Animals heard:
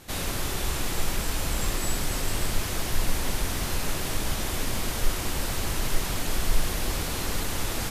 Golden-crowned Kinglet, Mountain Chickadee